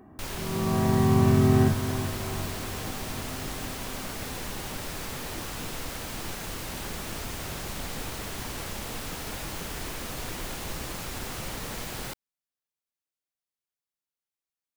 Duby sample with long tail. Dubtechno piece of puzzle